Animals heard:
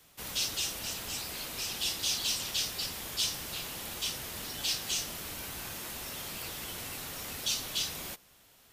Mocking Cliff-Chat